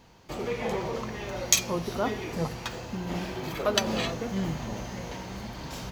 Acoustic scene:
restaurant